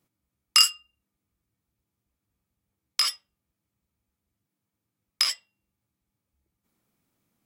Glass Clink Pack
Jar, Knife, Glass, Glass-Bowel, Shattering, Wine-Glass, Breaking, Cracking, Crack, Metal, Glass-Jar, Fork, Dong, Breaking-Glass, Spoon, Knock, Glass-Cup, Clinking, Foley, Cleaning, Dinner, Kitchen, Clink